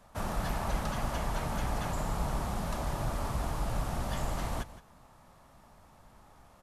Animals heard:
Northern Cardinal, Red-bellied Woodpecker